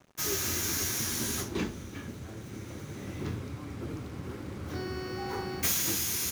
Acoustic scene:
bus